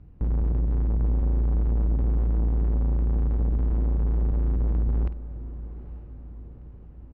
Behringer neutron static
My behringer neutron with no midi input, rather strange